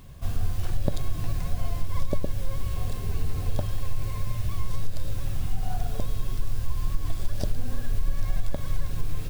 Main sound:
mosquito